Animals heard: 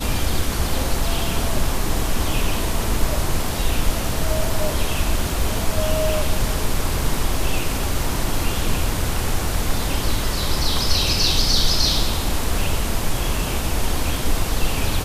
Ovenbird, Red-eyed Vireo